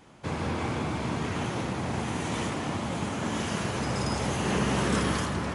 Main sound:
bus